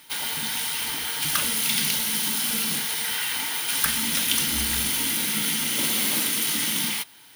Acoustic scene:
restroom